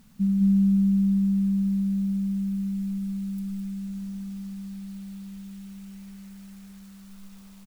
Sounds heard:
piano, keyboard (musical), musical instrument, music